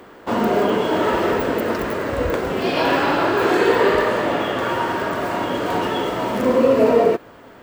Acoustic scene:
subway station